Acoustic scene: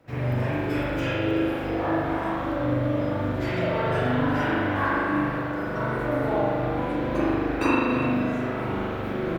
crowded indoor